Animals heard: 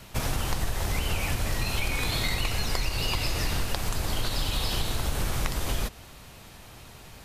Chestnut-sided Warbler, Hermit Thrush, Mourning Warbler, Rose-breasted Grosbeak